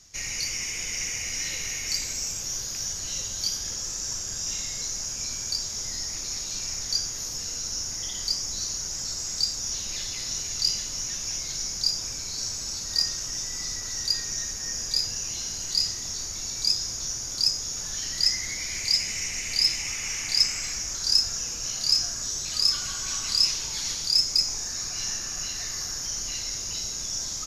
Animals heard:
Black-faced Antthrush, Cobalt-winged Parakeet, Hauxwell's Thrush, Mealy Parrot, Plumbeous Antbird, Thrush-like Wren, Wing-barred Piprites